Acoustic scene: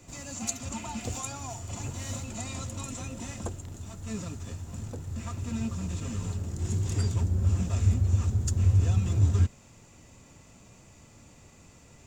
car